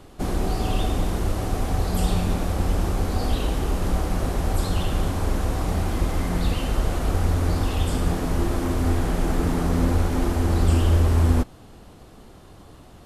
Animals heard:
Red-eyed Vireo